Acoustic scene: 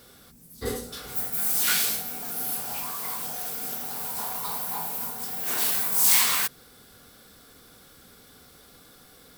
restroom